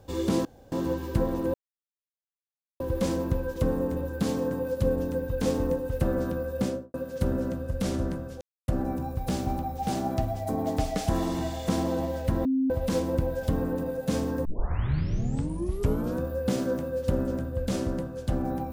Casual Loop #1
A calm piano loop suitable as music for video clips, or anything you like really.